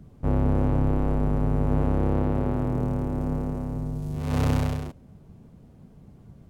SpaceEngine Running Loop 00
An electric space engine looping sound to be used in sci-fi games, or similar futuristic sounding games. Useful as background noise to emphasize that a large engine, or some other complex device, is currently active.